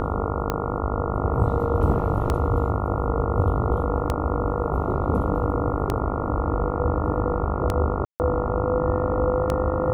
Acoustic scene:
bus